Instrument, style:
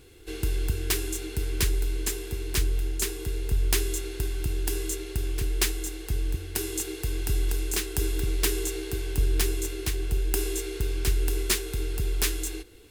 drum kit, latin